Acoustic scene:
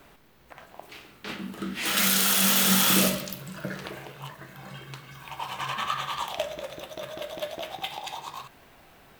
restroom